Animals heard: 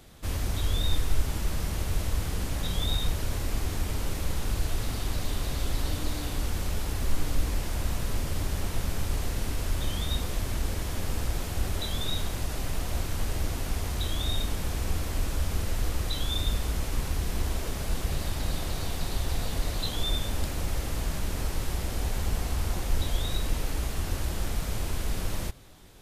Ovenbird, Yellow-bellied Flycatcher